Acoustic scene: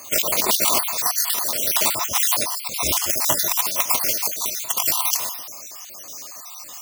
kitchen